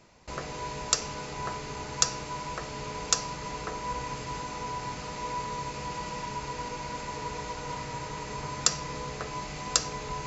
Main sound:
valve